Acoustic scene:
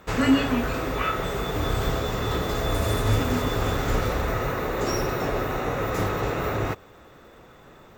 elevator